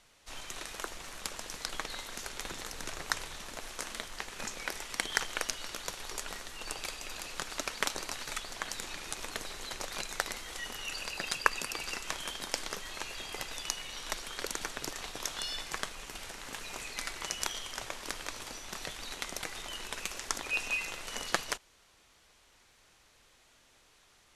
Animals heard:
Apapane, Hawaii Amakihi, Iiwi